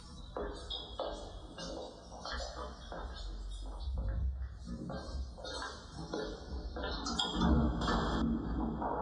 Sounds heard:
footsteps, window open close